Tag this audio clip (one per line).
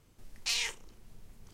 cat
meow
scrowl